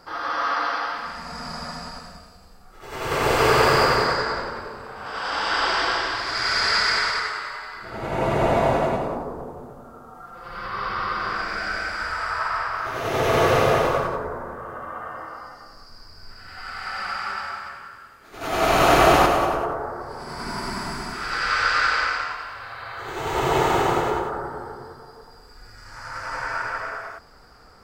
portal whisper
Just a mystery sound I've recorded and composed with Audacity. It would be good if you inform me when you use it in the comments section :)
ghost, horror, mystery, whisper, whispering